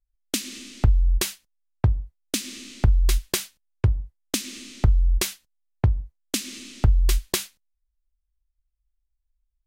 minimal drumloop no cymbals
acid, beats, club, dance, drop, drumloops, dub-step, electro, electronic, glitch-hop, house, loop, minimal, rave, techno, trance